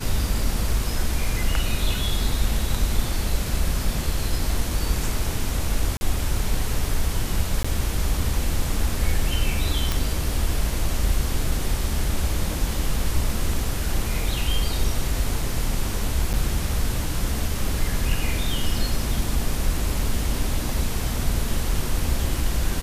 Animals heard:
Swainson's Thrush, Winter Wren